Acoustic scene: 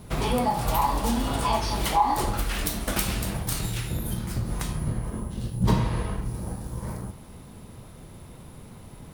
elevator